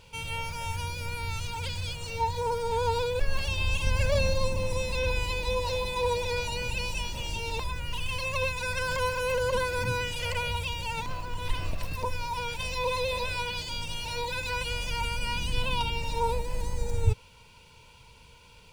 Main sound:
mosquito